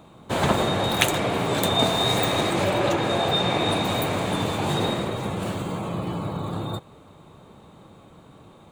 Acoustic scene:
elevator